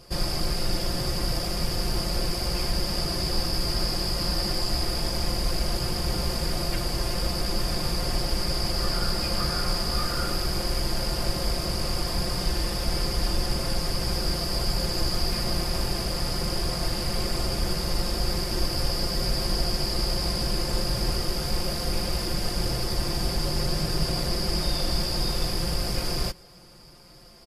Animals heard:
American Crow